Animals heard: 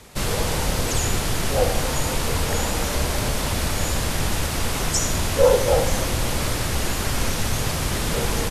Rufous-capped Warbler